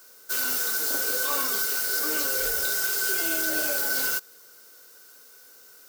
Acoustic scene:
restroom